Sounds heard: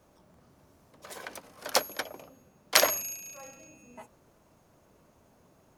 mechanisms